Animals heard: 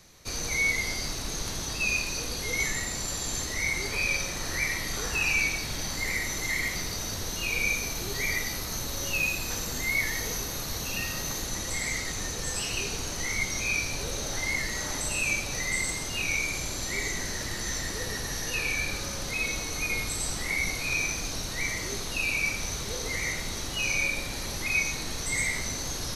Amazonian Motmot, Black-billed Thrush, Black-faced Antthrush, Buff-throated Woodcreeper, unidentified bird